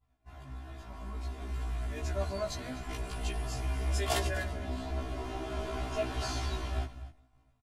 combi taxi from Cape Town central taxi rank to Observatory (part2: Woodstock to Obs, less going on)
cape-town, field-recording, south-africa, street, taxi, urban